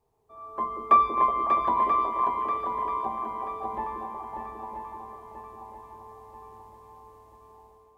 Short Piano Intro 3
Short simple Piano intro for various use in movies and games. You can find more like these in my pack "Piano Intros"
;) Thank you!
audacity, cinematic, recording, Beautiful, dramatic, movie, Keys, Background, Tascam-DR40, Ambiance, Short-film, Piano, game, film, Field-recorder, music, Tascam